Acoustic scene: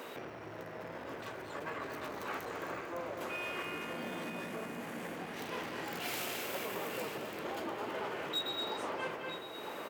bus